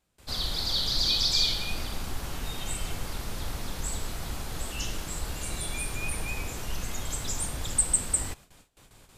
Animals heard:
Ovenbird, Tufted Titmouse, Unknown Mammal, Wood Thrush